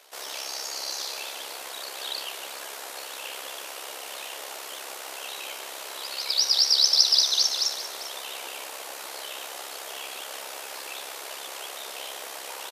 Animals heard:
Chestnut-sided Warbler, Mourning Warbler, Red-eyed Vireo